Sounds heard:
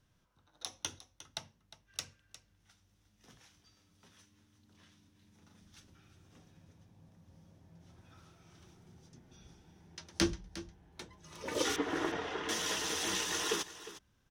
door open close, footsteps, light switch, toilet flushing